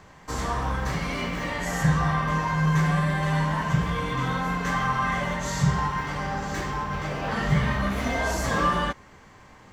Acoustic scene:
cafe